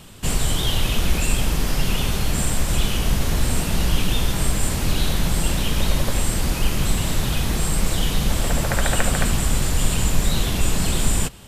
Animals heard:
Downy Woodpecker, Red-eyed Vireo, Rose-breasted Grosbeak, Unknown